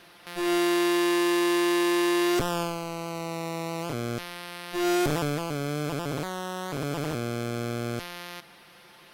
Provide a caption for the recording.
APC-Drunk556
APC, diy, Lo-Fi, noise